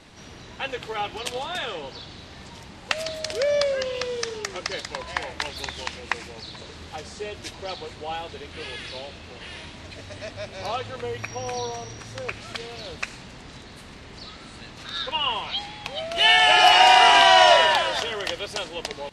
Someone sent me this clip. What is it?
philadelphia independencehall rear
Behind Independence Hall in Philadelphia recorded with DS-40 and edited in Wavosaur.
city, field-recording, independence-hall, philadelphia